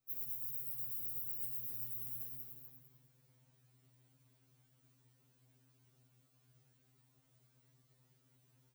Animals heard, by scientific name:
Platycleis affinis